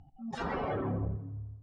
Like the cheerommmm, but longer and not as much contrast. I then removed the unbelievable noise to see what I ended up with. After that, I cut out the parts that sort of sounded cool and these are some of the ones I am willing to let everyone have.
alien, computer-generated, irregularly, short, stab, weird